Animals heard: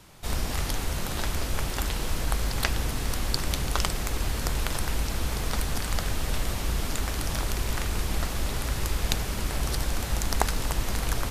Black-throated Green Warbler